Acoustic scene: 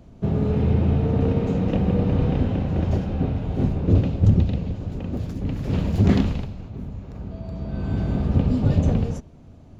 bus